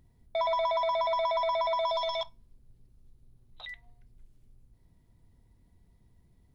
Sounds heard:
telephone, alarm